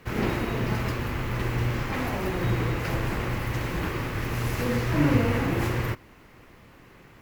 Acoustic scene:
subway station